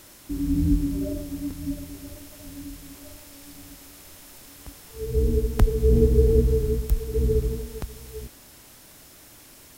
Common Disorder
Sine waves generated with a 3x OSC.
Re-recorded on a higher volume.
Fx: echo and ASIO driver bugs.
disorder, dark, black, sub, cavernous, odds, field, ambient, common, cavern, recording, bass, osc, fx